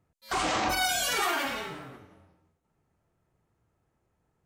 Strange sound with a glassy, tingly kind of reverb tail.
Maybe useful as it is for special effects, but most likely to be useful if processed further or blended dwith other sounds.
This is how this sound was created.
The input from a cheap webmic is put through a gate and then reverb before being fed into SlickSlack (an audio triggered synth by RunBeerRun), and then subject to Live's own bit and samplerate reduction effect and from there fed to DtBlkFx and delay.
At this point the signal is split and is sent both to the sound output and also fed back onto SlickSlack.
SlickSlack, FX, feedback-loop, special-effects, raw-material, audio-triggered-synth, RunBeerRun, Ableton-Live